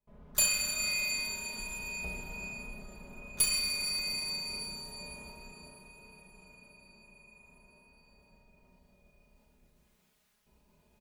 Bell reverb
A bell with a slight reverb added.
bell, reverb